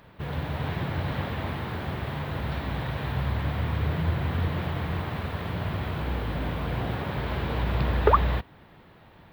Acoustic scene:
residential area